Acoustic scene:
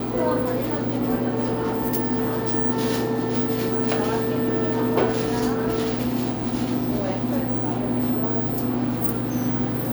cafe